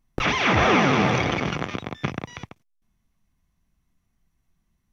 6505 raw tail
The first of a new sample pack hot out of the oven. I suspect this would not show up if I was feeding the amp with an actual guitar sound due to the small level of in-line noise. But I was feeding the amp with a short drum sample just to create this glitch effect.I used a reverse gate in Ableton Live to cut out the main part of the sound (the drum sample) which would be too loud and increased the gain so the tail sound was clearly audible.
crisp, electronic, glitch, amp-simulation, amp-modelling, noise, digital